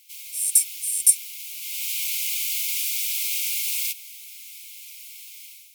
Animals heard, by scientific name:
Poecilimon nobilis